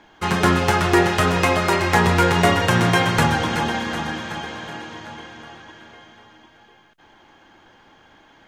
DL - 120 BPM TV waiting loop
Music fill for short waiting period in TV. For example few seconds before news starts.